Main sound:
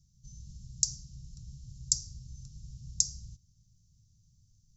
valve